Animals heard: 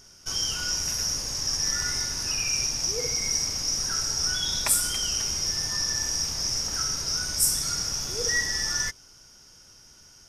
Amazonian Motmot, Black-faced Antthrush, Hauxwell's Thrush, Ringed Antpipit, White-throated Toucan